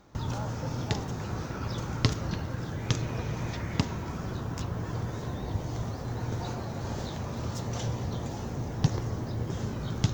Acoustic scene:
park